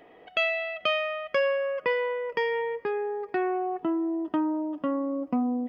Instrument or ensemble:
electric guitar